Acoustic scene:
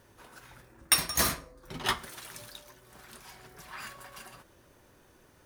kitchen